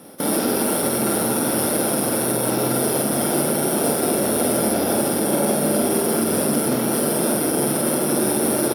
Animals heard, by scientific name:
Neoconocephalus triops